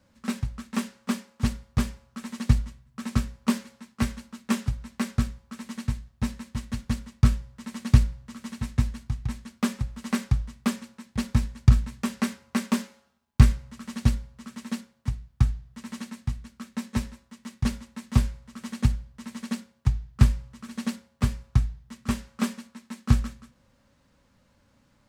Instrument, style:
drum kit, jazz